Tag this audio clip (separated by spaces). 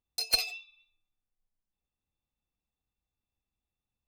Metalic hit tink ding dong bottle metal drink